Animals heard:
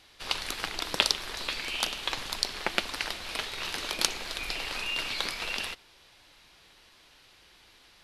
Red-billed Leiothrix